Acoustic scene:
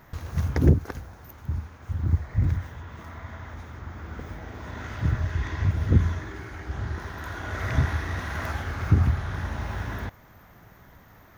residential area